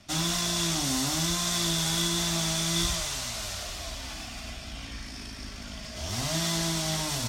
Tree Chainsawed Drops
iPhone 6S mono-recording of a tree being chainsawed, around 3:00 it drops
machinery, industrial, industry, sawing, falls, aggressive, smack, crash, nature, tree, noise, sawed, chainsaw, machine, falling, chainsawed, field-recording, drops